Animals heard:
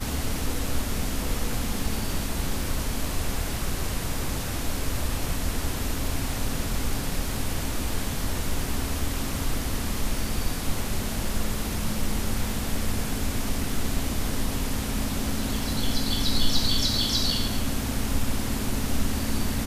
Black-throated Green Warbler, Ovenbird